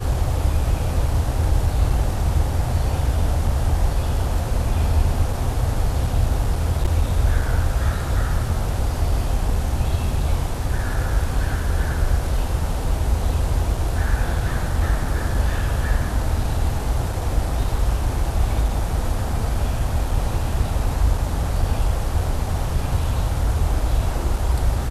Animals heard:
American Crow